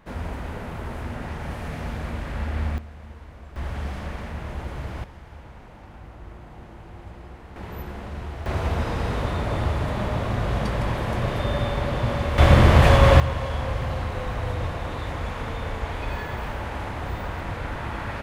BS street traffic Warsaw Poland 2014-10-24
Ambience sounds of a street.
Recorded with Zoom H4n + Rode mic.